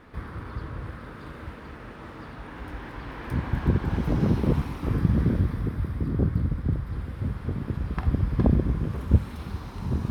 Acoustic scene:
residential area